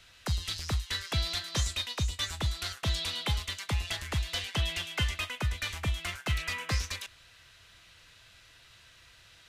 TR LOOP - 0502
goa goa-trance goatrance loop psy psy-trance psytrance trance
loop, trance, psytrance, goatrance, goa-trance, psy-trance